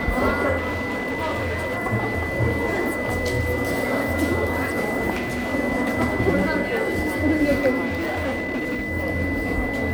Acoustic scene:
crowded indoor